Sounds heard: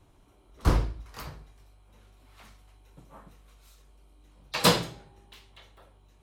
microwave, window open close